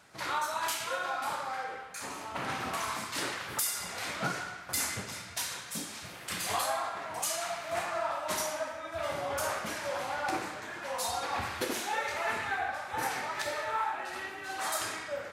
Viking reeunactors in Denmark during their weekly practice.